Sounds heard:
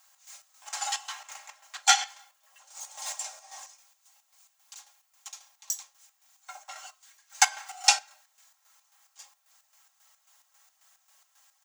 cutlery dishes